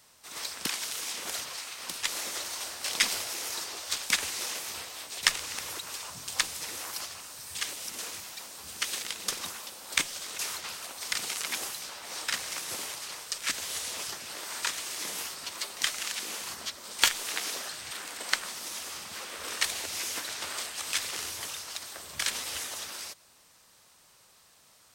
Hiihto, sukset, luisteluhiihto / Cross-country skiing, freestyle, fibreglass skis
Hiihtoa luistellen, vapaalla tyylillä, lasikuitusuksilla leudossa pakkasessa.
Paikka/Place: Suomi / Finland / Lohja
Aika/Date: 09.01.1989
Cold, Field-Recording, Finland, Finnish-Broadcasting-Company, Lumi, Pakkanen, Snow, Soundfx, Sports, Suomi, Talvi, Tehosteet, Urheilu, Winter, Yle, Yleisradio